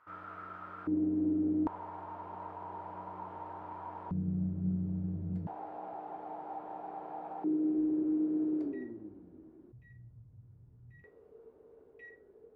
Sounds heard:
microwave oven, domestic sounds and home sounds